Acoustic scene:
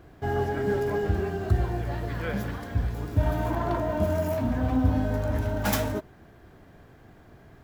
park